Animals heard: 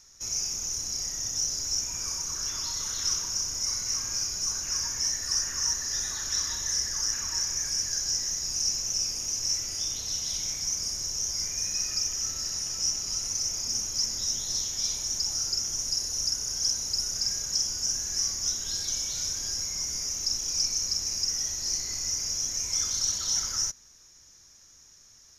Buff-throated Woodcreeper, Dusky-capped Flycatcher, Dusky-capped Greenlet, Fasciated Antshrike, Hauxwell's Thrush, Pygmy Antwren, Thrush-like Wren, Undulated Tinamou